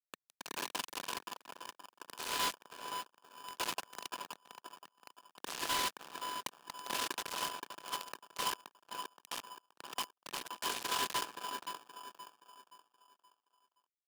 Tape Measure Sounds
spring, Measure, flick, Tape, metalic, crash, smack